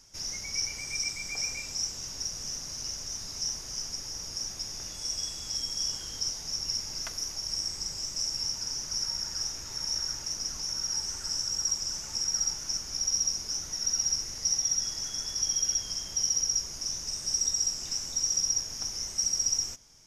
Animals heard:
Amazonian Grosbeak, Black-faced Antthrush, Thrush-like Wren, unidentified bird